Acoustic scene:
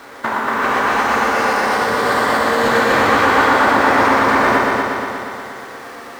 street